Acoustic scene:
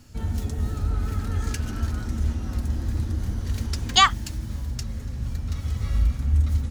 car